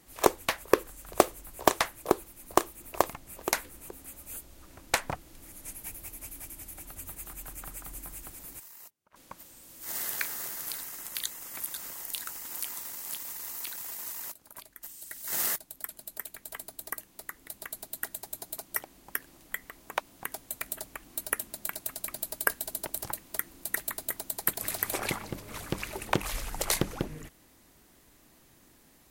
SonicPostcard WB Rabia
Here's the SonicPostcard from Rabia, all sounds recorded and composition made by Rabia from Wispelbergschool Ghent Belgium
belgium, cityrings, ghent, sonicpostcards, wispelberg